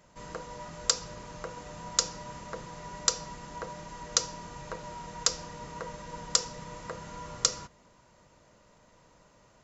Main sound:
valve